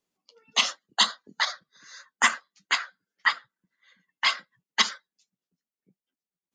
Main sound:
cough